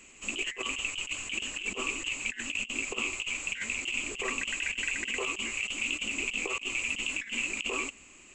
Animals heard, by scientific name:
Boana bischoffi, Boana faber, Leptodactylus latrans, Sphaenorhynchus surdus